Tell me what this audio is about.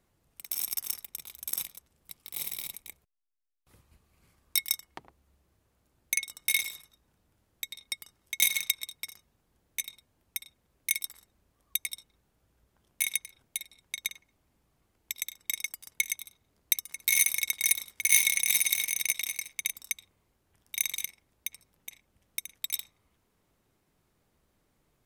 arroz cayendo
drop, arroz, ceramica, vaso, close-up, rice, tela